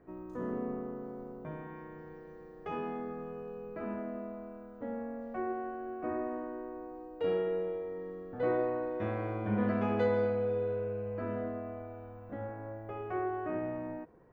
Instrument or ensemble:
solo piano